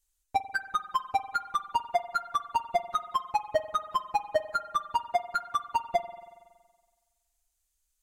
timer first half (loop)
a "different" timer noise.
kinda like on legend of Zelda, after hitting a switch you have to make it through the door before the time runs out.
atari, sega, old, sounds, game, games, console, video, nintendo